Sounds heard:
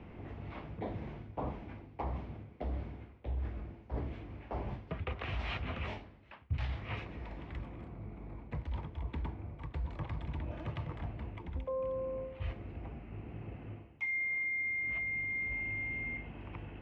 footsteps, keyboard typing, phone ringing